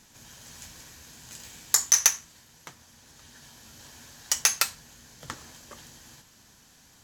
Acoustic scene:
kitchen